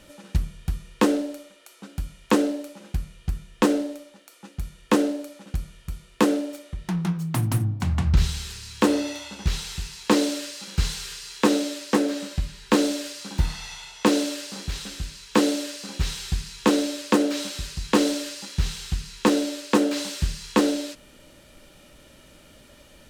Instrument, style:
drum kit, funk